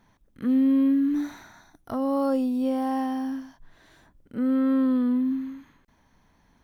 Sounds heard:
human voice